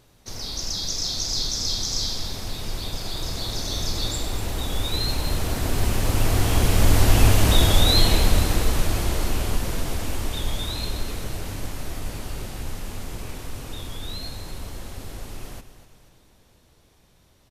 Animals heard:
Black-capped Chickadee, Eastern Wood pewee, Ovenbird